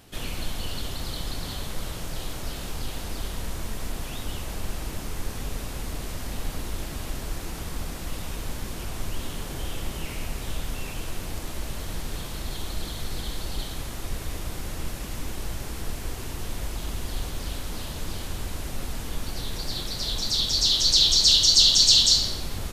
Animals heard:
Ovenbird, Red-eyed Vireo, Scarlet Tanager